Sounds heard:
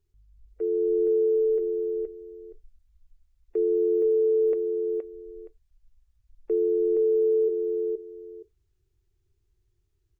telephone, alarm